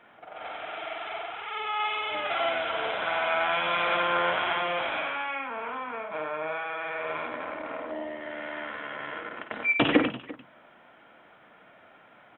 door creak
A very long door-creak. Not a very good sound quality as being recorded with my cell phone.
close, lock